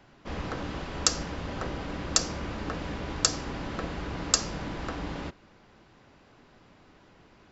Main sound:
valve